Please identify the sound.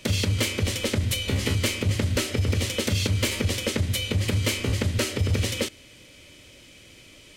rotor pt1
drum-loop rework with vst slicex (pitch,effect,mastering) and soundforge 7 for edition of final sample
beat, beats, break, breakbeat, breakbeats, breaks, drum, drumbeat, drum-loop, drumloop, drums, jungle, junglebeat, loop, quantized, snare